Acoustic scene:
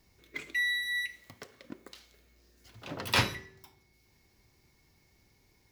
kitchen